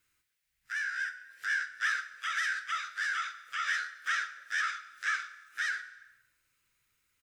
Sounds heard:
bird vocalization and bird call and bird song, bird, wild animals, animal